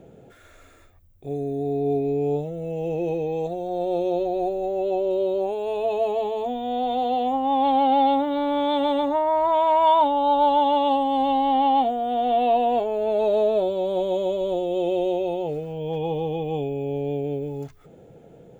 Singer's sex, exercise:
male, scales